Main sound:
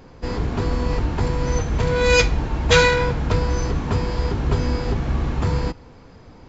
slide rail